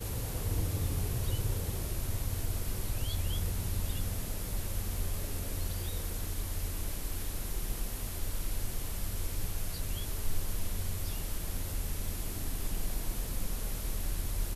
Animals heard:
Hawaii Amakihi, House Finch